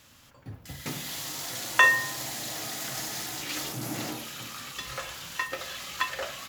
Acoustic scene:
kitchen